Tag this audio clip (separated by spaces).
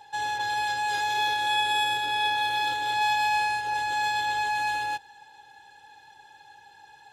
shrill violin